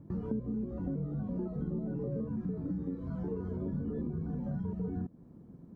Computer Lab FireBirdVST
A loop based on melodies generated by the freeware Firebird VST, interpreted as the computers communicating in an alien laboratory.
cyber, vst